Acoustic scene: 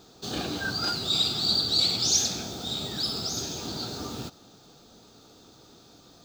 park